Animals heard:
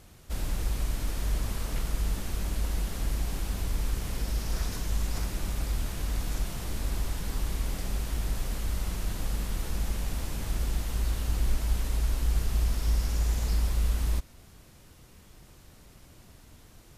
Northern Parula